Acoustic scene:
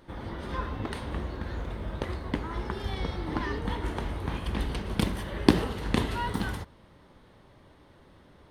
residential area